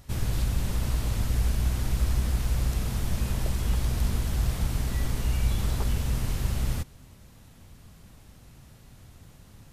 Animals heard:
Hermit Thrush